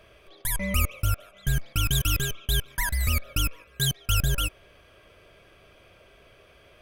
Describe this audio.
FunkySynth Squeaking-hiphop 103bpm
This is a squeaking sequenced synth layered to an organ-like sound.
2 bar, 103 bpm
The sound is part of pack containing the most funky patches stored during a sessions with the new virtual synthesizer FM8 from Native Instruments.